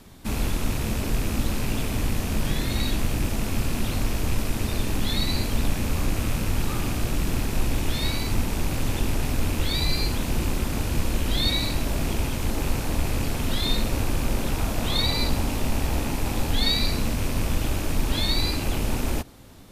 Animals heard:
Hermit Thrush, Red-eyed Vireo